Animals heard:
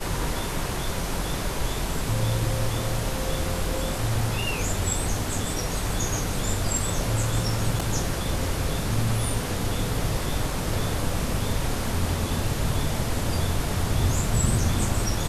Black-chested Jay, Chestnut-capped Brushfinch